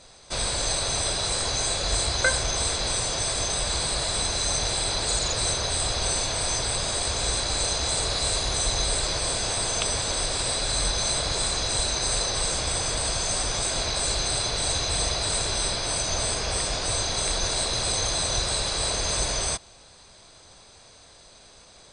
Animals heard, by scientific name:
Boana faber